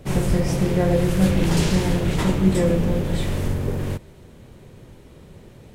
cc castle elevator 031111
03.11.11: about 14.30. In fron of elevator in the Cultural Center Castle in Poznan/Poland. Sw. Marcin street. Sound of the elevator, people's steps, voices. In the background sound of the renovation.